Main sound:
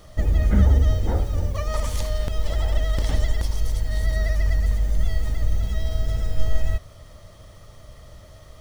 mosquito